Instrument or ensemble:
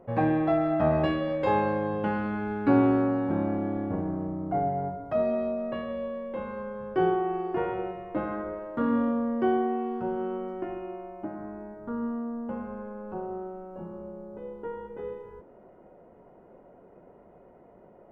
solo piano